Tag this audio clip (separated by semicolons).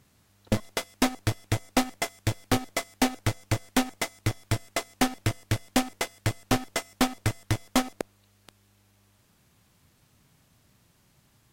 80s; bossa-nova; portasound; pss170; retro; yamaha